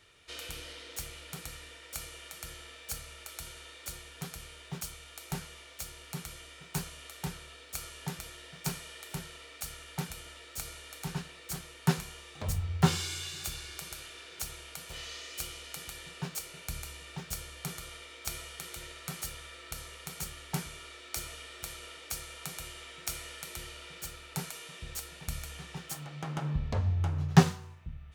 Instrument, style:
drum kit, jazz